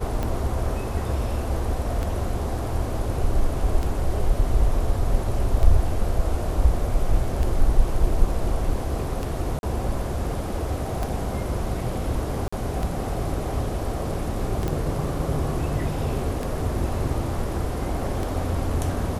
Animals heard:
Red-winged Blackbird